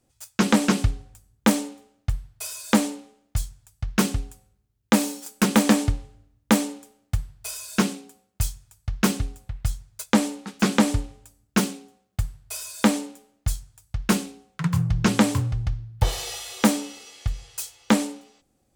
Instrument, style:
drum kit, funk